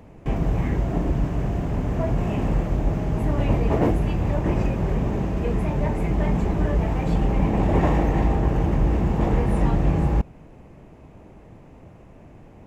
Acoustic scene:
subway